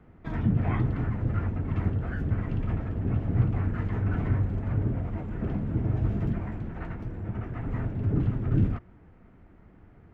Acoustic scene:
bus